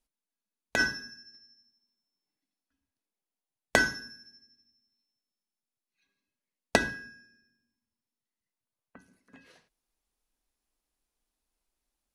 Anvil - Lokomo A 100 kg - Forging extremely hot steel 4 times
Forging white glow hot steel on a Lokomo A 100 kg anvil four times with a hammer.
4bar, 80bpm, anvil, blacksmith, crafts, extremely-hot, forging, hot-steel, impact, iron, labor, lokomo, loop, metallic, metal-on-metal, metalwork, smithy, steel, tools, white-glow, work